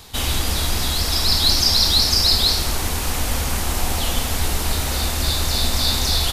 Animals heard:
Blue-headed Vireo, Common Yellowthroat, Ovenbird